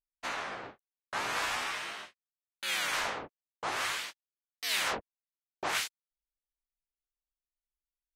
Heavily processed own voice sample that resembles some kind of increase/decrease effects or short laser energy beams.
Edited with Audacity.
Plaintext:
HTML: